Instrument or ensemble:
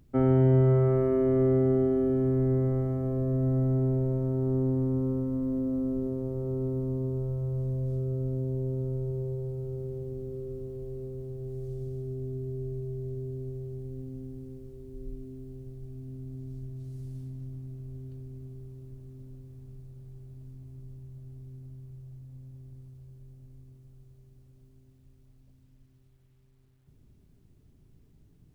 grand piano